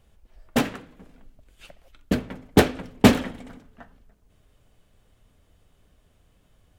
Mlácení do skříně
Sound, which you can hear, when somebody has got problems with PC
cage, PC, Rage, sounds